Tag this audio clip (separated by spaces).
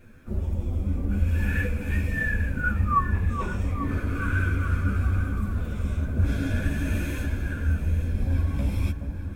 naturaleza sonoros viento